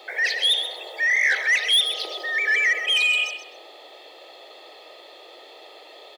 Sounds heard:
bird, wild animals, animal